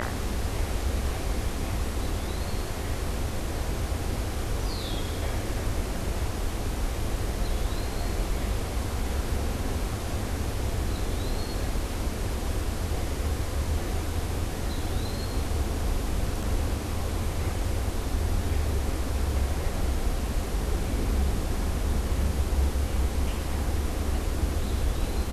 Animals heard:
Eastern Wood-Pewee, Red-winged Blackbird